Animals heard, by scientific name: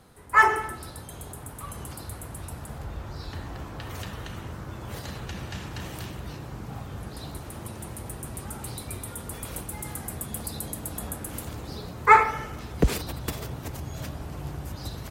Microcentrum rhombifolium